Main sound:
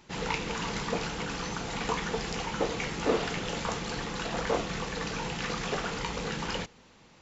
pump